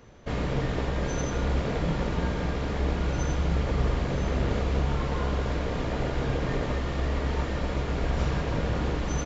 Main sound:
fan